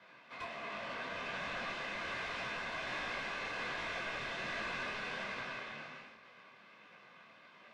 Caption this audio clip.
hand dryer 151110
15.11.2010: about 14.00. the Collegium Historicum building (groundfloor). inside the toilet. the sound of hands dryer.
Sw. Marcin street in the center of Poznan.
noise, machine, field-recording, poland, dryer, toilet, university, collegium-historicum, poznan